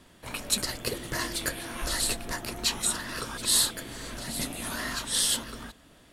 The voices say to take it back.